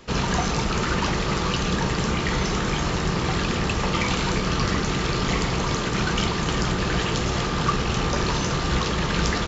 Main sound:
pump